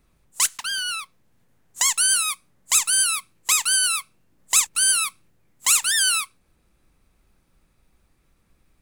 squeak-toy-squeeze full01
A rubber squeaky toy being squeezed. Recorded with a Zoom H4n portable recorder.
squeezy, squeak, toy, squishy, squeeze, squeaky